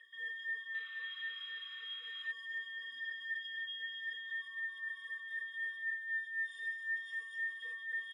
glass pad reverb
Trying to get a bowed glass pad! A glass of water tuned, if I remember right, to A, and bowed mercilessly with wet fingers.
Recorded by Sony Xperia C5305, heavely edited in Audition.
glass-pad, bowed-glass, dream, pad, glass, sweet, drone